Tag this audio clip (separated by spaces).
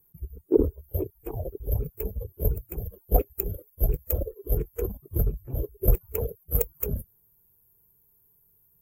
scissors cutting